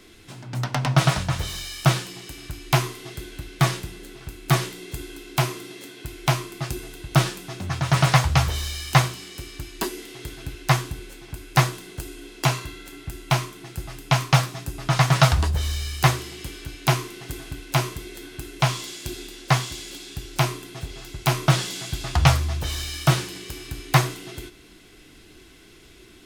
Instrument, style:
drum kit, rock